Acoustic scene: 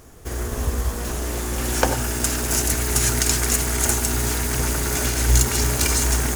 kitchen